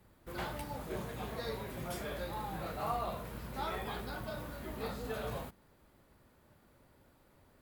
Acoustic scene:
crowded indoor